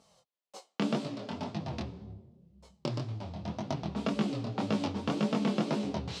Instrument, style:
drum kit, rock